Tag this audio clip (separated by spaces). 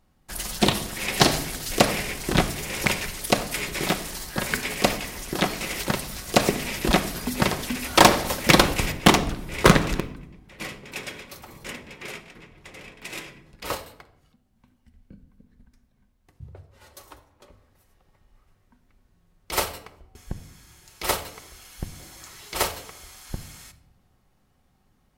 France Pac